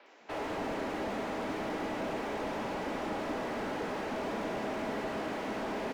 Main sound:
fan